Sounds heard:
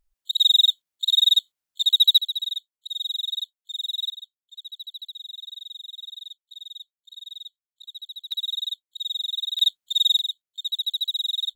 cricket, insect, wild animals, animal